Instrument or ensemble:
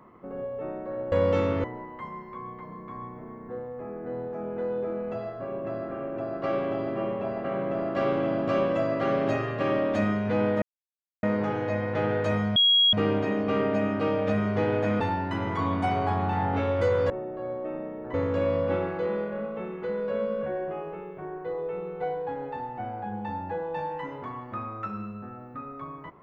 solo piano